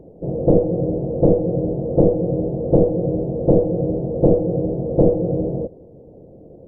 STM3 thumper 2
Same as thumper_1 except more mids and some more bass. Sounds closer to the 'boat being hit under water'.
beat, drum, under-water